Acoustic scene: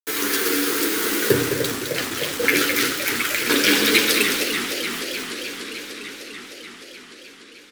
restroom